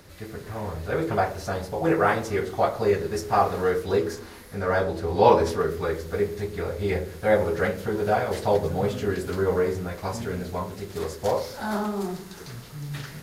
Paronella Park - Enter The Bat Cave
Tour guide (Luke) takes a group of about 8 people into a tunnel and shows them some bats on the ceiling. Luke was a great guide with a well developed, classic, Australian accent.
australian-accent, bat-cave, binaural, cave, cavern, description-of-bats, field-recording, human, male, man, paronella-park, tour, tunnel, voice